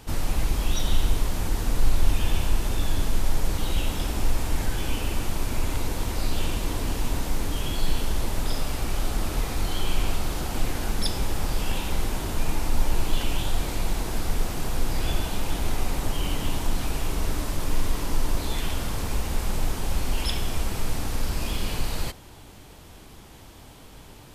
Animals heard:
Hairy Woodpecker, Pine Warbler, Red-eyed Vireo